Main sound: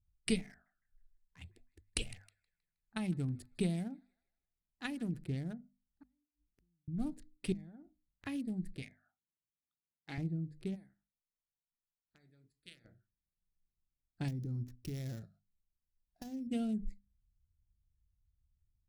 speech